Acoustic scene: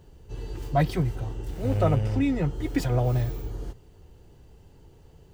car